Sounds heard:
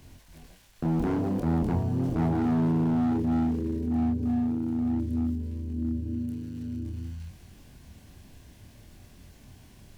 guitar, plucked string instrument, musical instrument, music